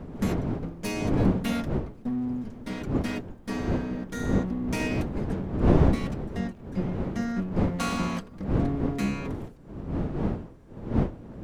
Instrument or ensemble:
acoustic guitar